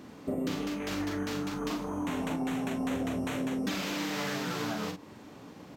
Relaxing Dubstep music
Its not that much like dubstep, but it's pretty relaxing depending on your music taste. use it for anything you need!
ambient, dub-step, dubstep, music, new-age, relax, reverb, song, sound